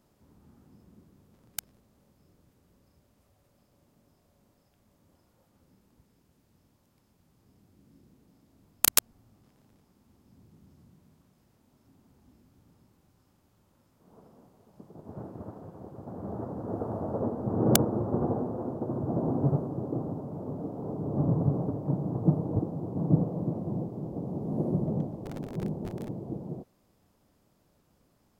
recorded outside my house with Tascom DR-07mkII